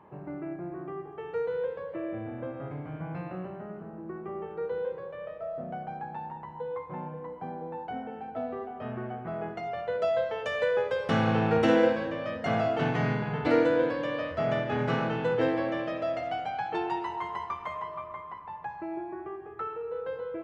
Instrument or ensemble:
solo piano